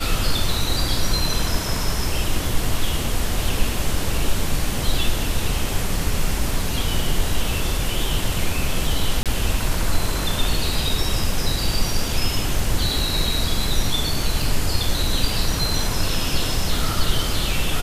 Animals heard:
American Crow, Ovenbird, Red-eyed Vireo, Scarlet Tanager, Winter Wren